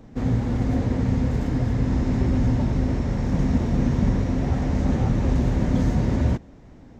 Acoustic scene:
subway